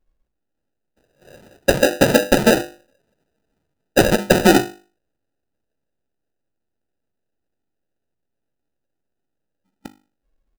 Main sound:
cough